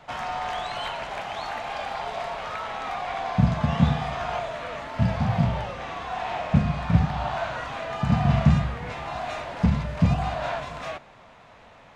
soccer crowd
A soccer game (or football) . The microphones were close to field-level so you may even hear kicking the ball sometimes as well as the players shouting to each other along with the roar of the crowd. Because the one team is called the Timbers, there is periodically the sound of a chainsaw. Recorded with a pair of AT4021 mics into a modified Marantz PMD661.
cheer, crowd, event